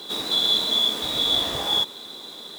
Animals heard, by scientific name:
Oecanthus pellucens